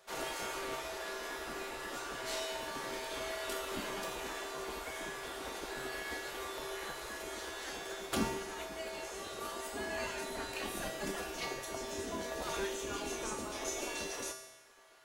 Tokyo - Hiroo street
Walking down the main street in Hiroo on a Saturday afternoon in May 2008. Recorded on a Zoom H4 and is unprocessed apart from a low frquency cut and minor volume automation. General street atmos, footsteps, passing traffic, voices etc.
field-recording, hiroo, japan, japanese, street, tokyo, traffic, voice